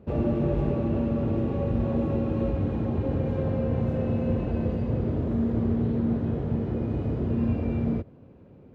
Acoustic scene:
subway station